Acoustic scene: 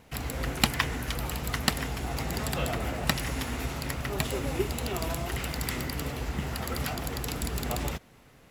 crowded indoor